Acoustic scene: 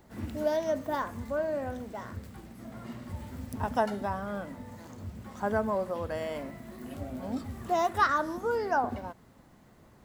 restaurant